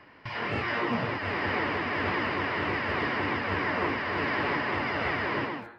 6505 granulated 5 (phaser guns)
Please refer to the first sample and previous samples in this sample pack for a description of how the samples where generated.Using longer grain settings on the granulator plug-in created what sounds like a two fleets of battle ships firing at each other!
laser-guns, space-battle, space-guns, special-effect